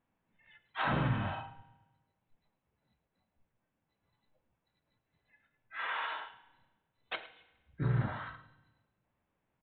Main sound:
sigh